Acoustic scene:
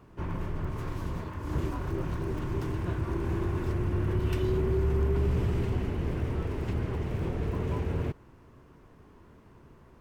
bus